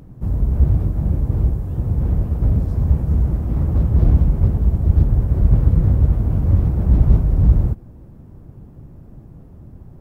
Thats it! Just wind. Ok, fine, there's a bird somewhere before the first minute too. Mild to medium intensity gusts, constant and regular.
Recorded with a NTG3 on a MixPre6 and of course wind protection, but not that much.